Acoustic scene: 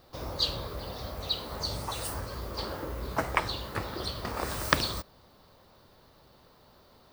park